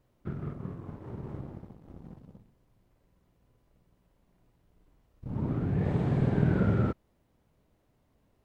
a short windy day.
empty, spooky, wind, windy, wistle, woosh